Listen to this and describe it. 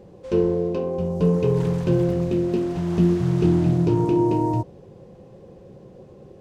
Happy Day in Beach Hand Pan
Music Sheet AI generated: Payne, Christine. "MuseNet." OpenAI, 25 Apr.
and
I rewrote it
SFX conversion Edited: Adobe + FXs + Mastered
Music
Peaceful, beach, Steel-Drum, Music, Sea, Steel, Score